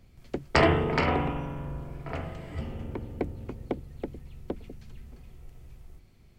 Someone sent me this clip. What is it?
door spring03
Contact mic on a door with a spring